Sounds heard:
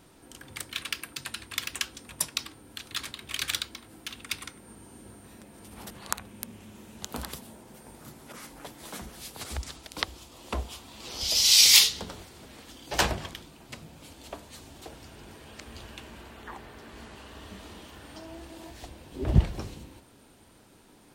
footsteps, keyboard typing, window open close